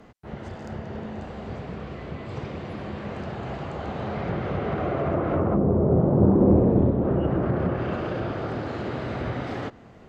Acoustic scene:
street